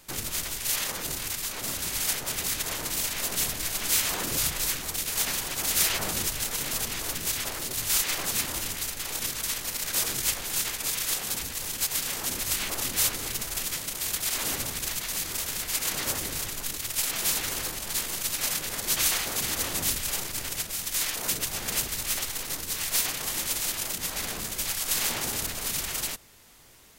Noise Garden 20
1.This sample is part of the "Noise Garden" sample pack. 2 minutes of pure ambient droning noisescape. Another noise escape.
soundscape, reaktor, effect, electronic, drone, noise